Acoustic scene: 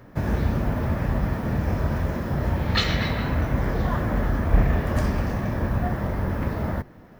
residential area